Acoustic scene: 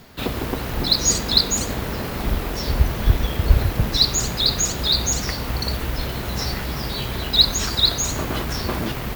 park